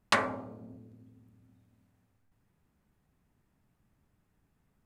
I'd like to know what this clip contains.
hit - metallic - natural gas tank 02
Hitting a metal natural gas tank with a wooden rod.